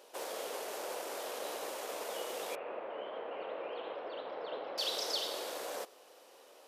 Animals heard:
Ovenbird, Red-eyed Vireo, Scarlet Tanager